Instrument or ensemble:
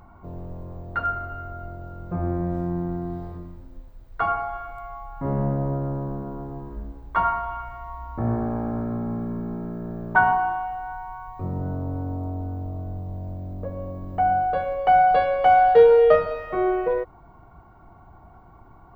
solo piano